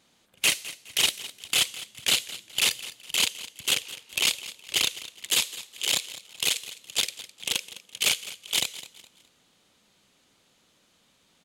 mySound JPPT5 Eduardo
Sounds from objects that are beloved to the participant pupils at Colégio João Paulo II school, Braga, Portugal.
pine-cones, Portugal, Joao-Paulo-II, Eduardo